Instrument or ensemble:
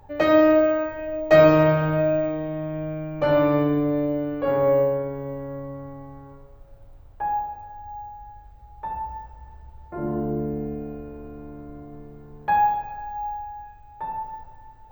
solo piano